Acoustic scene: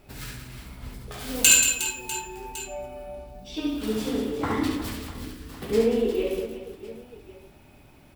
elevator